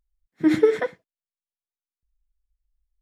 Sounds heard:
laughter, human voice